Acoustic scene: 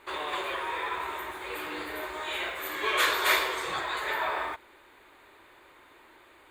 crowded indoor